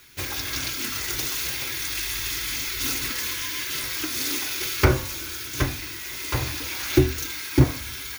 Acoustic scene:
kitchen